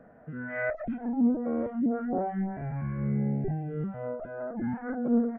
Robot RIff
133bpm piano loop manipulated by aliens from a dystopian future
robot, riff, bpm, alien, dubstep, 133bpm, 133